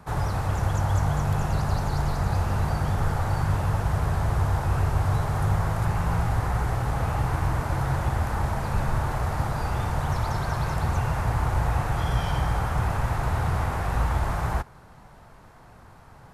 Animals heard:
American Goldfinch, Blue Jay